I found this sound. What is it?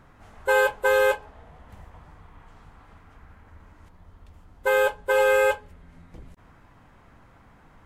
Car horn sound:
Hello friends, you are good to use this sound.
Have time come check out tons more of my sounds.
Feedback would be great.. THANKS!
honk, car-horn, beep, beep-beep, horn, car